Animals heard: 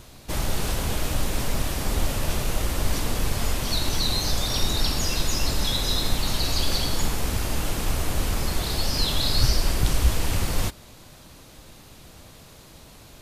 Common Yellowthroat, Indigo Bunting